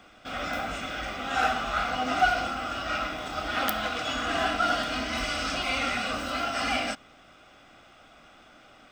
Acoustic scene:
cafe